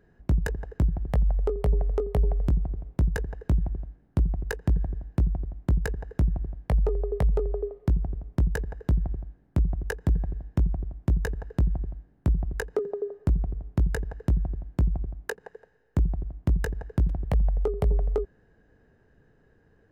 A drum loop I made for fun. It seemed pretty good as a basis for experimentation so I made the following track with it:
The delay really makes it pop, I think.